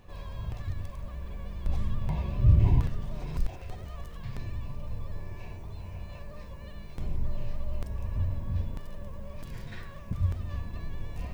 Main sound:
mosquito